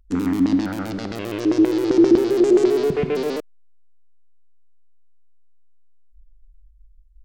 another possible lab or craft sound
alien, outerspace, space-ships